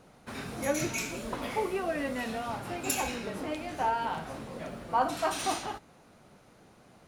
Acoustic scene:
restaurant